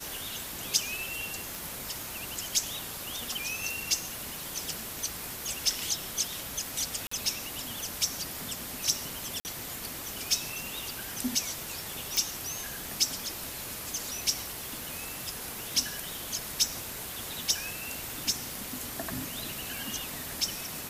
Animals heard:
Blue-naped Mousebird, Green-winged Pytilia